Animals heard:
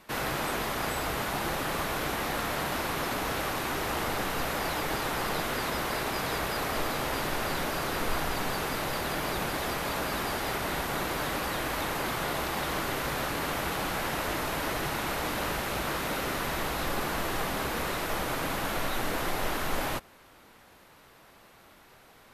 American Pipit, Gray-crowned Rosy-Finch, unidentified bird